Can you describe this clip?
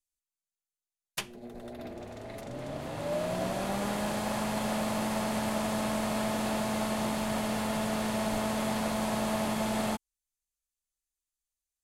Stove Overhead Fan (High)
Stove overhead fan on high
fan, high, kitchen, overhead